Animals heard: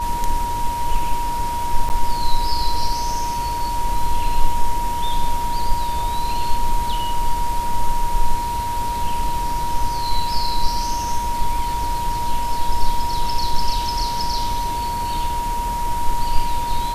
Black-throated Blue Warbler, Black-throated Green Warbler, Eastern Wood pewee, Ovenbird, Red-eyed Vireo